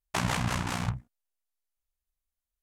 system grind 01
Alvarez electric through DOD Death Metal pedal mixed to robotic grinding in Fruity Loops and produced in Audition. Was intended for an industrial song that was scrapped. Approximately 139.5bpm. lol
grind, dubstep